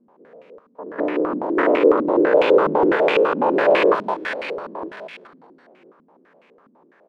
A large collection of toy cars being slowly dumped onto the floor. This sound could be used as is or edited to appear as if on a larger scale.